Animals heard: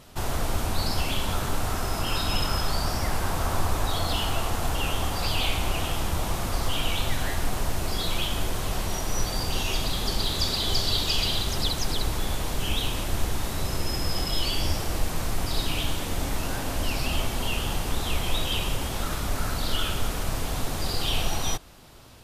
American Crow, Black-throated Green Warbler, Ovenbird, Red-eyed Vireo, Scarlet Tanager, Veery